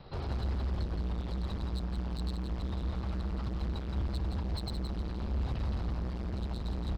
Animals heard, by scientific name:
Ornebius aperta